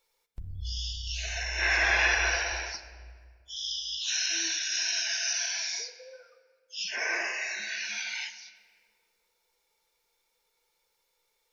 Xenomorph Noise
One of the many sounds I can make, no editing has been done to the sounds.
ish, Sound-Effects